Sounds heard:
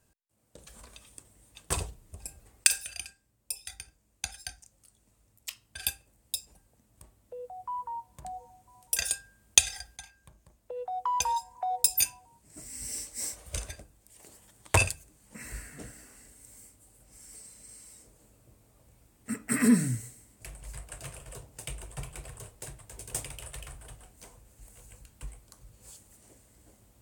cutlery dishes, keyboard typing, phone ringing